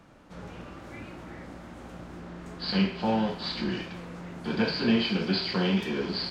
Exterior of the T pulling up, I enter, and then it pulls away with me on it. Recorded using 2 omni's spaced 1 foot apart.
subway, field-recording, boston, mbta, t, stereo, train